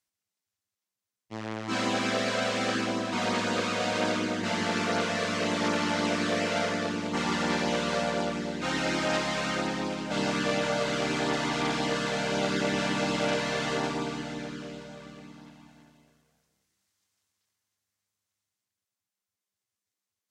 Solina Chords
Chords played on an Arp Solina String Ensemble.
Solina, Strings, analog, chords